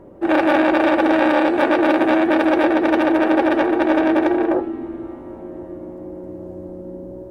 recordings of a grand piano, undergoing abuse with dry ice on the strings